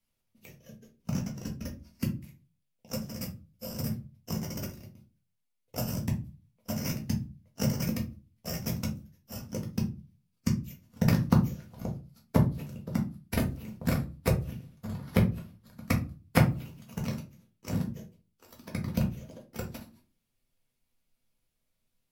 Blade on wood